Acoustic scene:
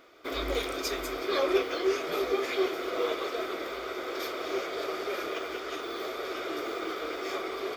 bus